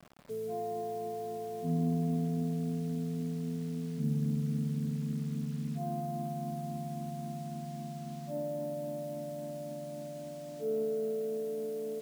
Yamaha PSS-370 - Sounds Row 4 - 11
Recordings of a Yamaha PSS-370 keyboard with built-in FM-synthesizer
Yamaha, Keyboard, PSS-370, FM-synthesizer